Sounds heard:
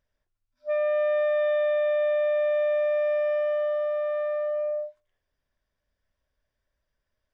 wind instrument and woodwind instrument, musical instrument, music